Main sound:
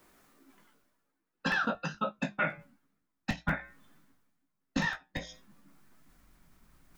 cough